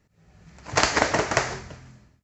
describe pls
este audio hace parte del foley de "the Elephant's dream"